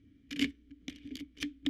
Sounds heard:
camera, mechanisms